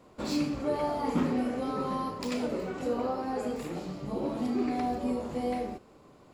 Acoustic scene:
cafe